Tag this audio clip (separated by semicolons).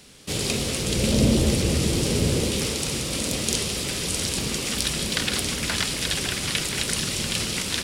field-recording; rain; thunder-storm; weather